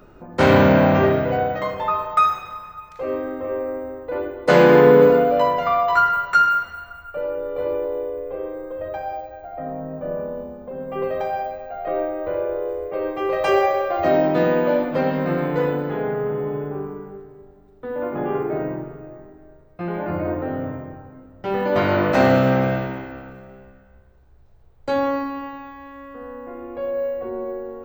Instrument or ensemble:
solo piano